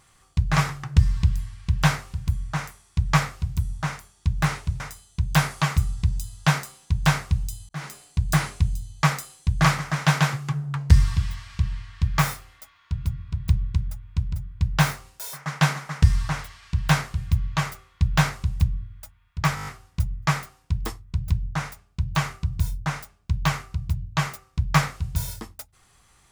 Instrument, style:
drum kit, rock